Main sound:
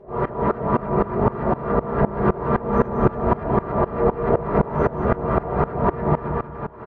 fan